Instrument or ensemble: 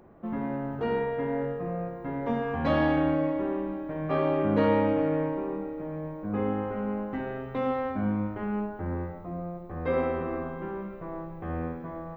solo piano